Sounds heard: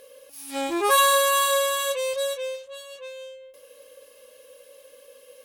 harmonica, musical instrument, music